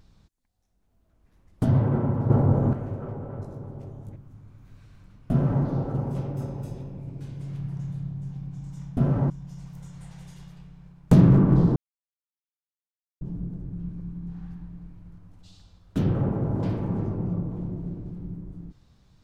Metal Sheet Bang
Banging on a large metal sheet. Metal is most likely steel or a composite sheet metal. Fairly thin and flexible measured approximately 3 ft by 5 ft.
metal-work, sheet, reverberate, bang, metal, scraps, aip09